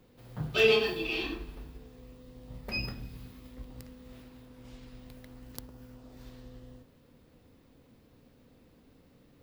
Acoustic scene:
elevator